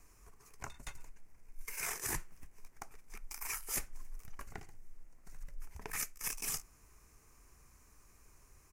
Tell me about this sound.
ripping soda carton 2
the sound of me ripping a soft cardboard soda carton. recorded in a professional recording studio with a SONY linear PCM recorder.
aip09, food, paper, soda